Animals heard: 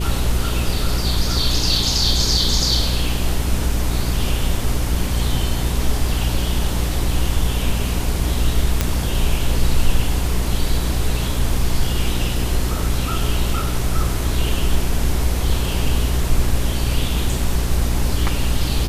American Crow, Ovenbird, Red-eyed Vireo